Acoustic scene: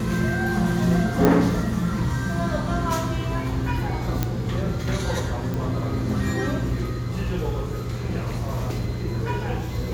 restaurant